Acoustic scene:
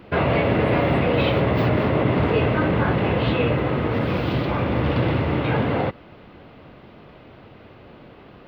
subway